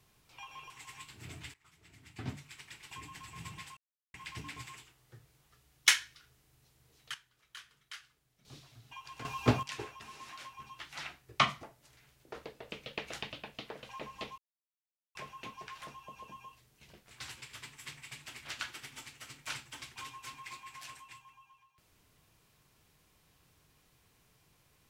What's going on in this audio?
55-Sonido Ambiente Oficina
Sonido ambiente oficina